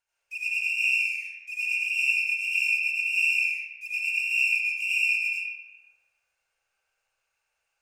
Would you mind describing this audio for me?
Different rhythmic patterns made by a samba whistle. Vivanco EM35, Marantz PMD 671, low frequences filtered.